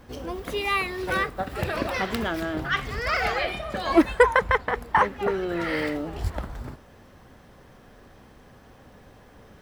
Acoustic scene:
park